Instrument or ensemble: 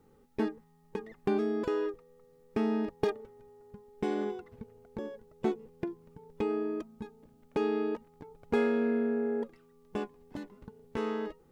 acoustic guitar